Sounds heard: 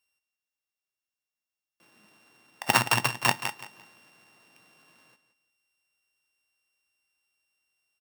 laughter, human voice